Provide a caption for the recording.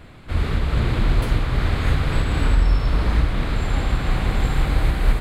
Euston - Bus Terminal
soundscape, atmosphere